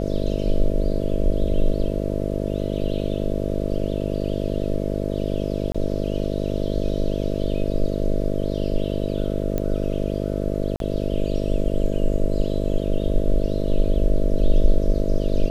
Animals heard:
American Crow, Black-and-white Warbler, Ovenbird, Red-eyed Vireo